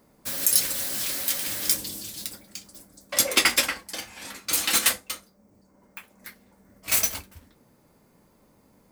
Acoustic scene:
kitchen